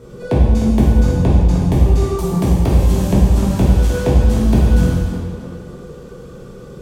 Future Rave 128bpm
This sound was created with layering and frequency processing.
BPM 128
Background, Dance, Electronic, Future, Melody, Synthesizer